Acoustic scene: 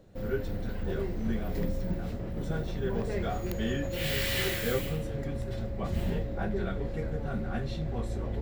bus